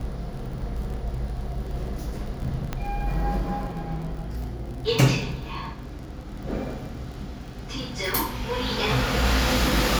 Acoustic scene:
elevator